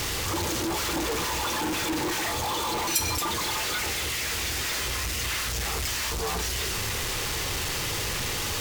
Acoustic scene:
kitchen